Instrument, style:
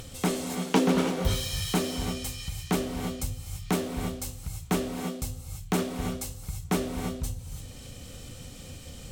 drum kit, rock